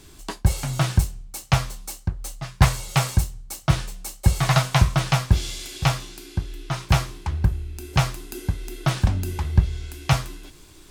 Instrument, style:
drum kit, rock